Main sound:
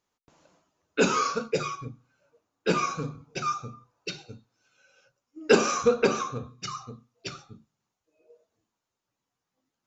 cough